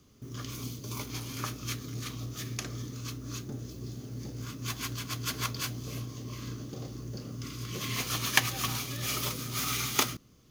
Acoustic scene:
kitchen